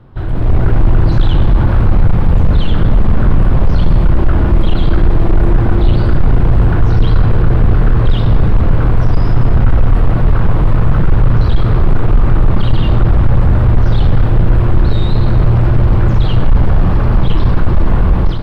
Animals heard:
Eastern Wood pewee, Red-eyed Vireo, Unknown Mammal